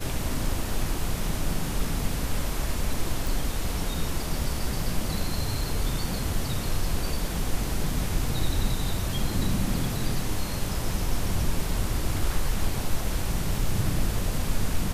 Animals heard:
Winter Wren